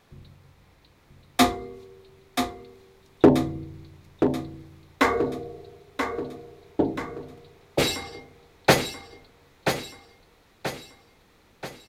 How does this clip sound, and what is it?
Rhythm-Pattern_ Playing with different KitchenTools in a small kitchen_recorded with DAT-Tascam and TLM170
objects, sequenz, 100bpm, percussive, kitchen